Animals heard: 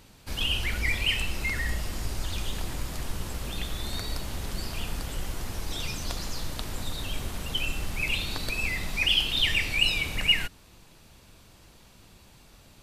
Chestnut-sided Warbler, Hermit Thrush, Red-eyed Vireo, Rose-breasted Grosbeak